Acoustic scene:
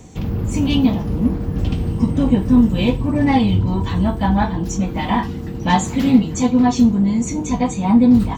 bus